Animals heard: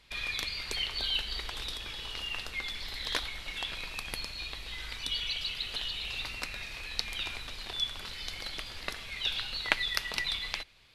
Apapane, Hawaii Amakihi, Hawaii Creeper